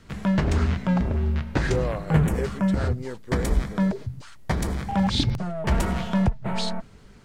i downloaded and threw together the following samples:
as-well as, my voice, and some beat.
"what if you died everytime your brane gru?"
sorry to "drogue"? i had trouble finding you on here to thank you for your sample.
..and i forgot to put this in the remix tree, if anyone knows how to help me.
brain, remix, loop